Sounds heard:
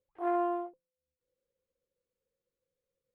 brass instrument, musical instrument, music